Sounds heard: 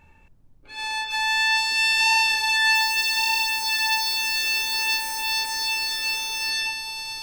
bowed string instrument, musical instrument, music